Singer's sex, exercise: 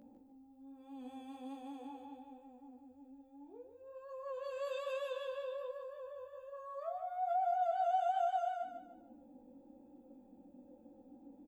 female, long tones